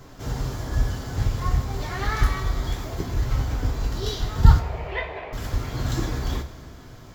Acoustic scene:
park